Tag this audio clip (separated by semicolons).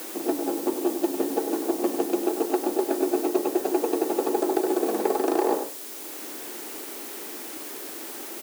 mug; spinning; tea